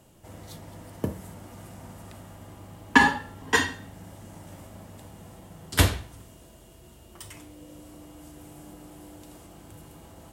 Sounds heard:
cutlery dishes, microwave